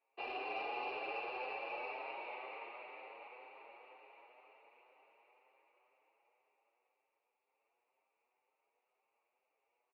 4. of 4 Monster Screams (Dry and with Reverb)
Monster Scream 4 WET